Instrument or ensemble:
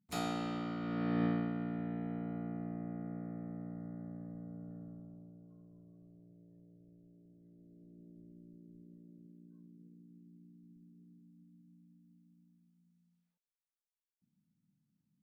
harpsichord